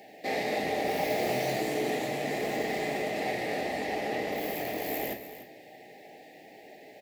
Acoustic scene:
street